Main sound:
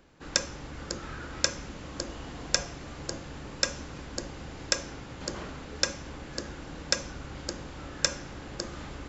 valve